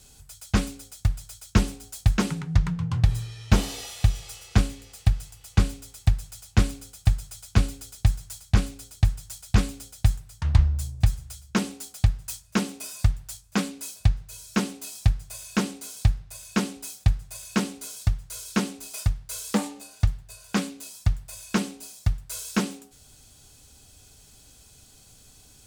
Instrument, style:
drum kit, dance